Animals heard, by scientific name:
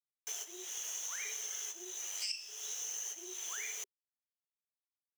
Dendropsophus minutus, Leptodactylus fuscus, Leptodactylus labyrinthicus